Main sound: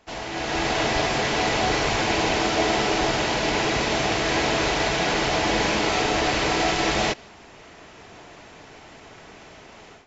fan